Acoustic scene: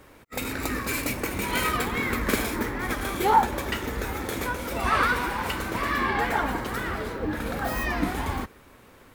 park